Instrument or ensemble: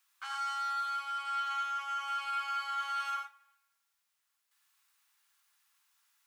contrabass